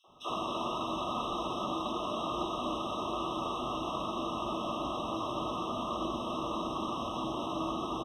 Boil water (Electric kettle)
The water boil in the electric kettle.
water, Bubble, Boil